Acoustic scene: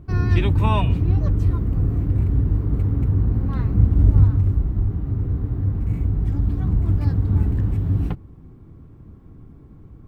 car